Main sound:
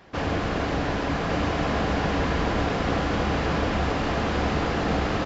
fan